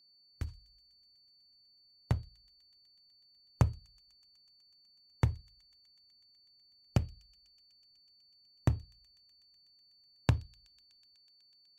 Deep thud punch
cardboard, deep, h5, punch, SGH-6, thud, tube, zoom